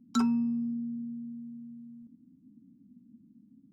Totally awesome Kalimba, recorded close range with the xy on a Sony D50. Tuning is something strange, but sounds pretty great.